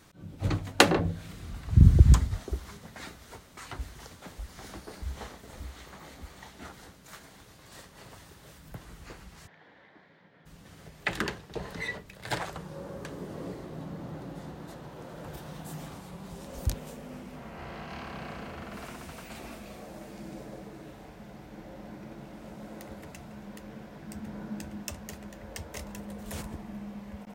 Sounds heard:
door open close, footsteps, keyboard typing, window open close